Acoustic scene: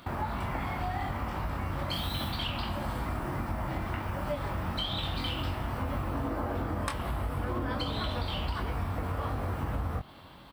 park